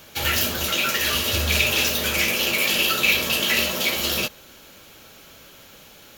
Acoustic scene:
restroom